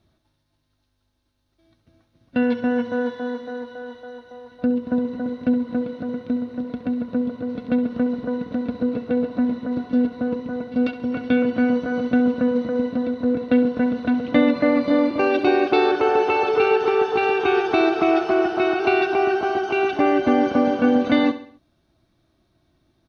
Guitar Space
Simple song using delay and reverberation. Atmosferic and space.
Space, Reverb, psychedelic, Noise, guitar, Echo